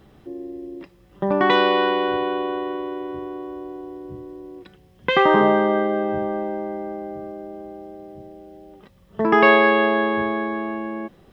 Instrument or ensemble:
electric guitar